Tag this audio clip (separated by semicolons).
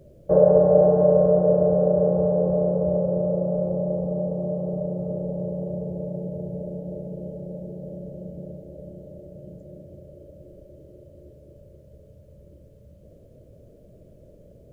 clean; cymbal; splash; crash; percussion; drums; dry; quality; cymbals; zildjian